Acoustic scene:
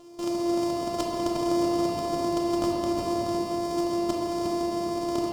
park